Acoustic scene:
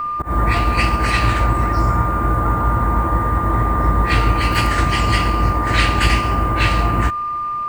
park